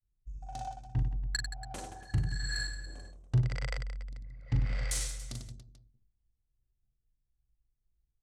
digi cow
Here is a short loop,made from a few of my synths and a few pots,spoons...